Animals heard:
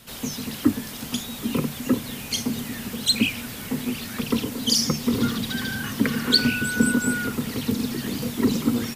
Red-cheeked Cordonbleu, Superb Starling